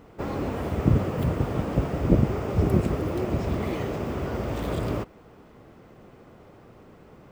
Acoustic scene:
park